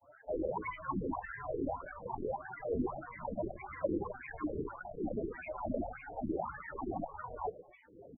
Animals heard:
Red-eyed Vireo